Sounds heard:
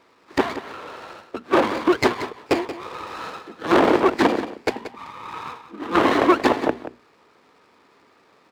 cough, respiratory sounds